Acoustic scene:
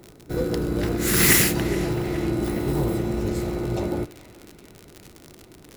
crowded indoor